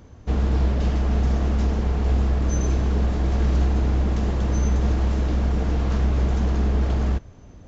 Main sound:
fan